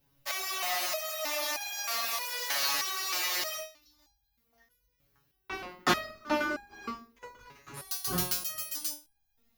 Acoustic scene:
kitchen